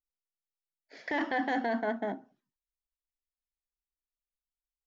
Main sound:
laughter